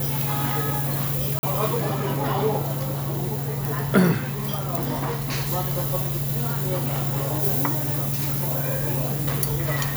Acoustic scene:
restaurant